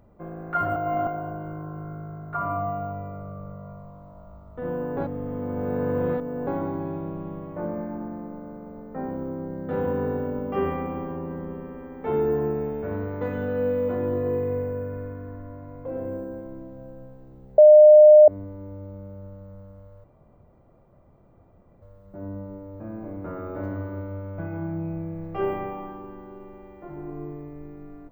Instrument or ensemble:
solo piano